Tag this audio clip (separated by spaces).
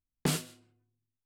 velocity drum multisample 1-shot